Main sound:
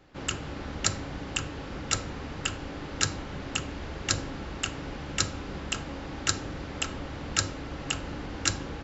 valve